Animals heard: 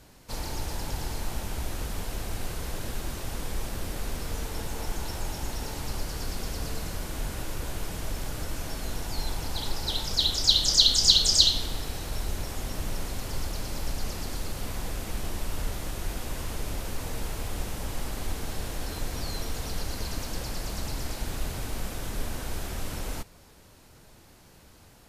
Black-throated Blue Warbler, Nashville Warbler, Ovenbird